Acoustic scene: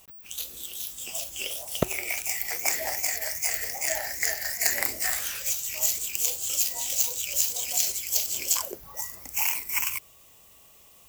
restroom